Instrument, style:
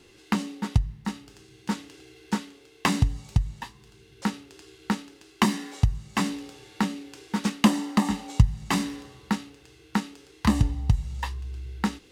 drum kit, rock